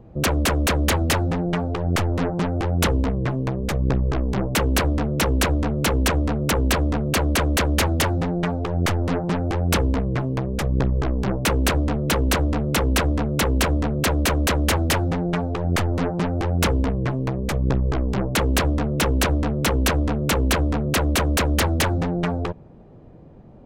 rhythmic bass loop
Synth bass loop I created through my music production software.
bass-loop, electronic, electronic-bass, synthesizer-bass